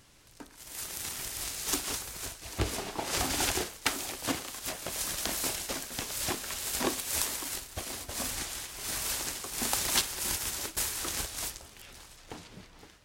rustling empty garbage bag
The rustling of an empty garbage bag.